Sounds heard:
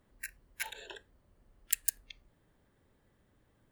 camera, mechanisms